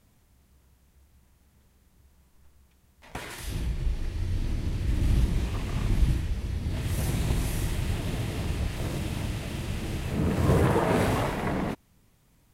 110819-cleaning horse
19.08.2011: twentieth day of ethnographic research about truck drivers culture. Padborg in Denmark. The truck base. Cleaning the truck after whole route. The last day of route, the last day of work. Process of cleaning the truck using karcher. Recorded inside the truck cab. I used the file title "cleaning horse" because truck drivers with who I had been working describe trucks without caravans as a horses.
field-recording, drone, truck, cleaning, swoosh, water, washing, truck-cab, noise